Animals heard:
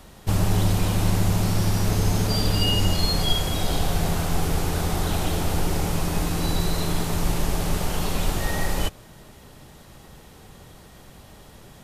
Black-throated Green Warbler, Hermit Thrush, Red-eyed Vireo